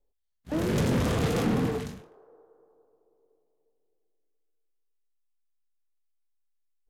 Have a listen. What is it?
Dragon Roar
Scream, Breath, Whoosh, Roar, Monster, Fire, Dragon